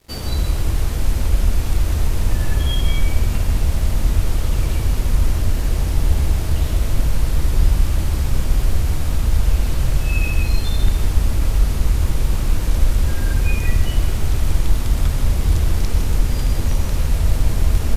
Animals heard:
Hermit Thrush